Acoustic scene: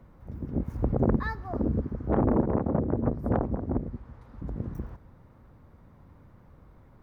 residential area